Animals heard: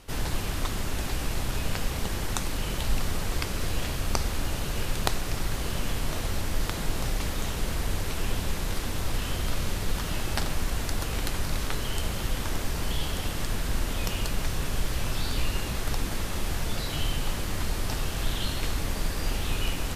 Red-eyed Vireo